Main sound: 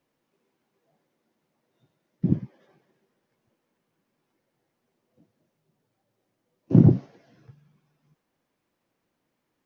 sigh